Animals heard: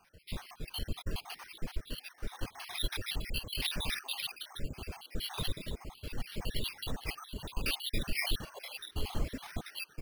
Indigo Bunting, Mourning Warbler, Ovenbird, Red-eyed Vireo